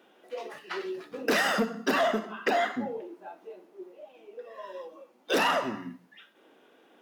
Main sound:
cough